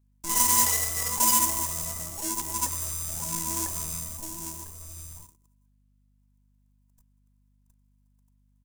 THE REAL VIRUS 14 - HEAVYPULZLEAD - E2
A pulsating sound, heavily distorted also, suitable as lead sound. All done on my Virus TI. Sequencing done within Cubase 5, audio editing within Wavelab 6.
pulsating, multisample, distorted, lead